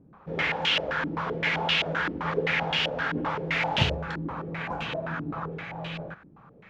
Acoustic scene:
restroom